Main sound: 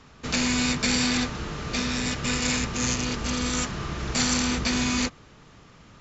slide rail